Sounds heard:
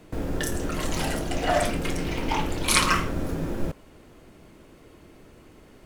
liquid